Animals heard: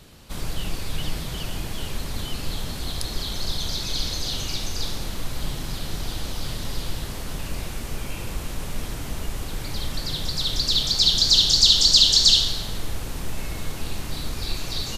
American Robin, Ovenbird, Scarlet Tanager, Wood Thrush